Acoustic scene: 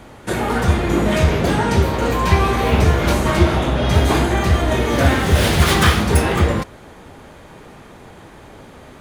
cafe